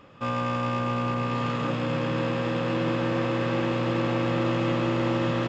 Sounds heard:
microwave oven, domestic sounds and home sounds